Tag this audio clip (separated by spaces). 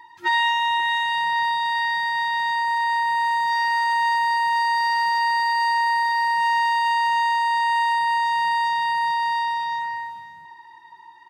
asharp5 long-sustain midi-note-82 midi-velocity-62 multisample single-note vsco-2 woodwinds